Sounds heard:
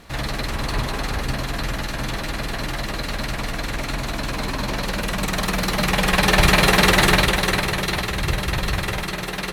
engine